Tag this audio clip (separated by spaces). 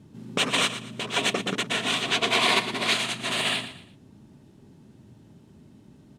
Foley sample